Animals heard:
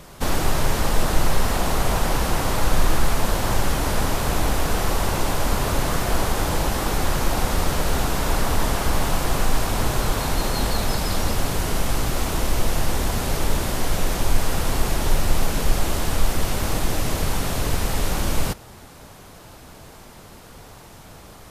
Yellow-rumped Warbler